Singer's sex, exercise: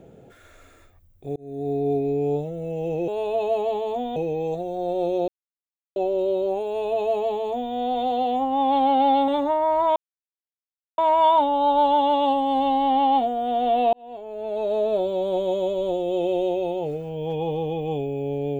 male, scales